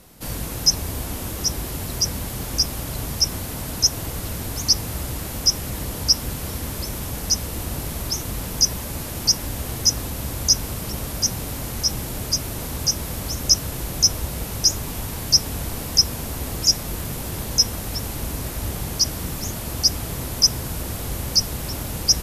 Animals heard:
White-crowned Sparrow